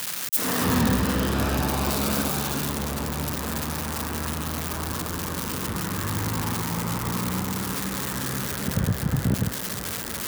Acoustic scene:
street